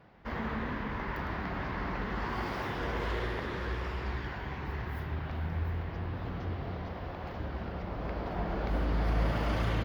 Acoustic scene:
street